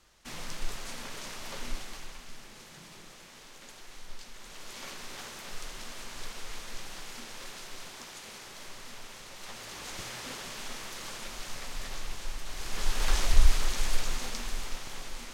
starts with soft raining, rain gets stronger, at the end a deep thunder far away. Recording with high quality stereo condenser mircophone.